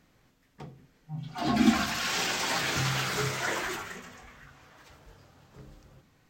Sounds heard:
toilet flushing